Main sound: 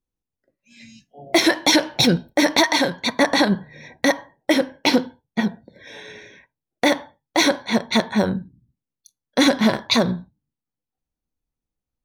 cough